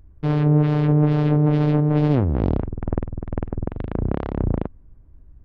Wobbly synthetic effect
A synthesized wobbly effect sound. Can be useful as an effect for various media productions.